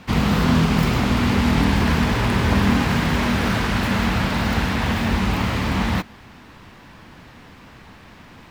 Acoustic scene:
street